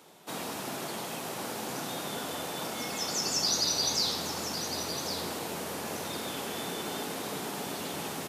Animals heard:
Black-capped Chickadee, Chestnut-sided Warbler, Eastern Wood pewee, Hermit Thrush, Red-breasted Nuthatch